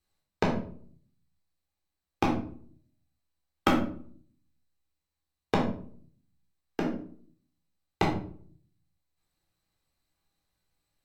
Plastic Hit 1
trash can plastic hit punch
plastic, hit, can, trash, punch